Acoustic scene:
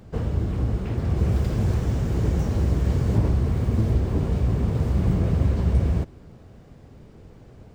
subway